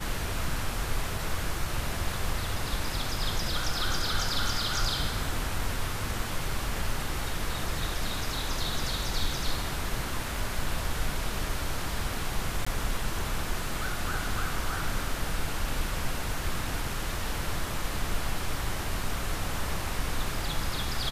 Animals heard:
American Crow, Ovenbird